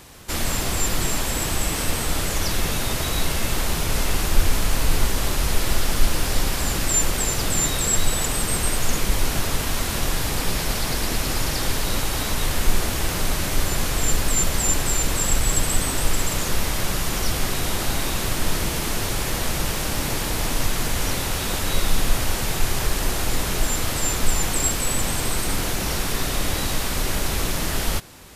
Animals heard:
Golden-crowned Kinglet, Mountain Chickadee, Red-breasted Nuthatch